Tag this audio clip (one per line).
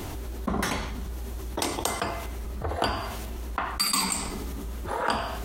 cafe
clank
clinking
dining
dishes
restaurant
silverware